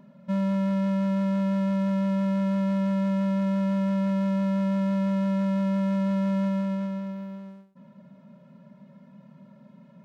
Fantasy G Low Long
Part of my sampled Casio VL-Tone VL-1 collectionfantasy preset in low G long hold. Classic electronica of the Human League 'Dare' era
casio, human, synth, vintage, vl-1